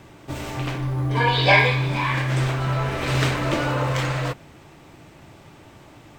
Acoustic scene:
elevator